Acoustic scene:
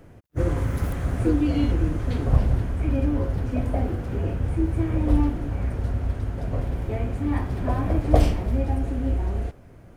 subway